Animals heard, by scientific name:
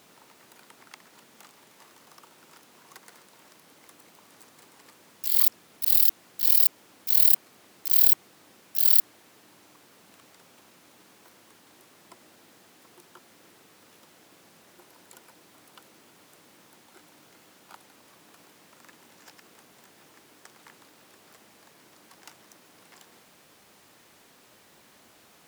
Rhacocleis buchichii